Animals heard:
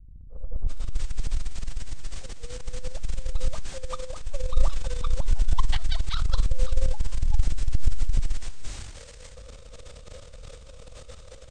Hawaiian Petrel